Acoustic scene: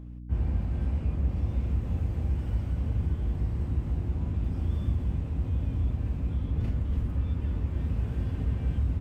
bus